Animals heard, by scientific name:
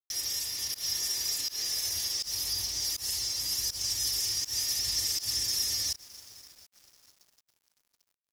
Thopha saccata